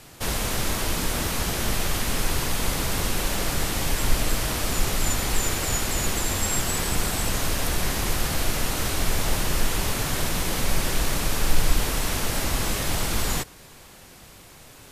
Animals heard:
Golden-crowned Kinglet